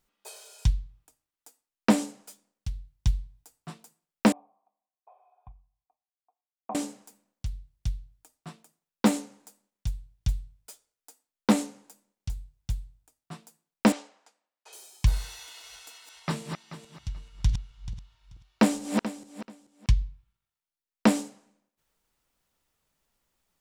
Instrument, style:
drum kit, rock